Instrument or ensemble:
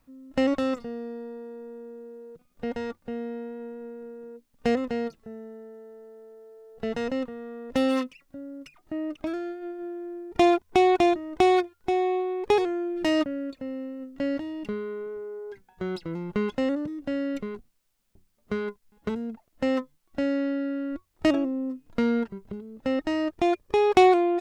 acoustic guitar